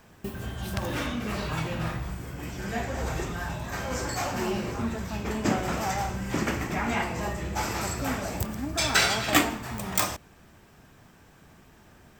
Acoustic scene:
restaurant